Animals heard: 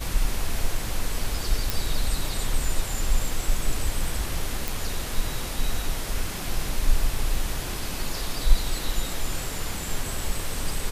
Golden-crowned Kinglet, Mountain Chickadee, Yellow-rumped Warbler